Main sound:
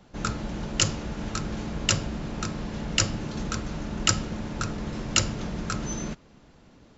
valve